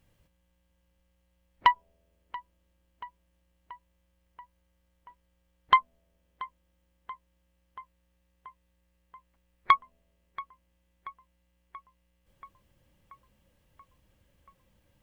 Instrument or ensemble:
electric guitar